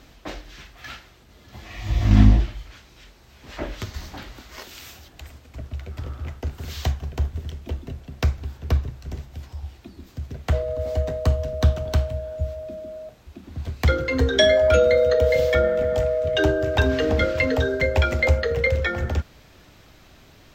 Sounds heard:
bell ringing, footsteps, keyboard typing, phone ringing